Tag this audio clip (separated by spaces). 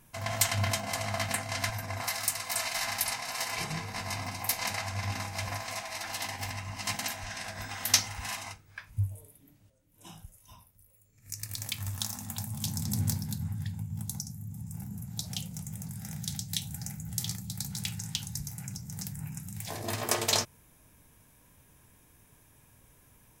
tap water